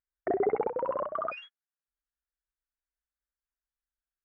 Potion Drink Regen
Regen sound for drinking a potion (no glugging)